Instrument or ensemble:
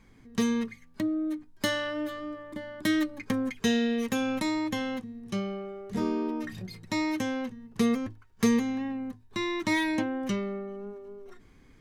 acoustic guitar